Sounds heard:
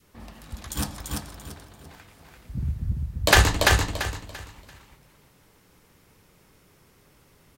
door open close, footsteps, keychain